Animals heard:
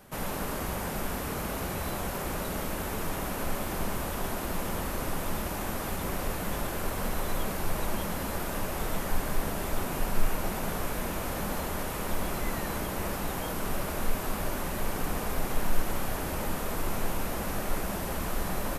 Clark's Nutcracker, White-crowned Sparrow